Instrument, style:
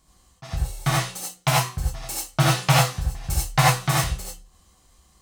drum kit, funk